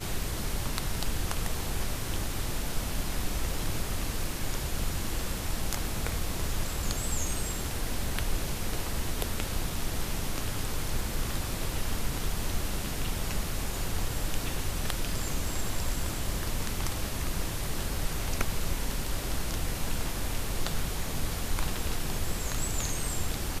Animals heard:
Black-and-white Warbler, Golden-crowned Kinglet